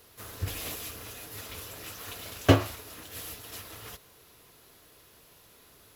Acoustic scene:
kitchen